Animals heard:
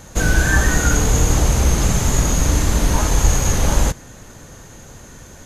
Long-tailed Manakin